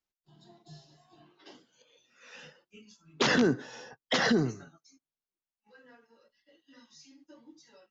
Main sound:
cough